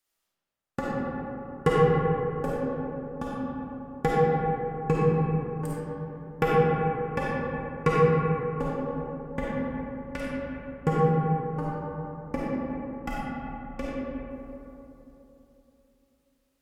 Steel Tube Strikes
A mono recording of a steel tube being struck by hand at one end, the other end pointing towards the mic.